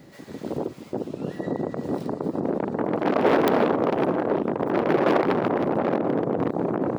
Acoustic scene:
residential area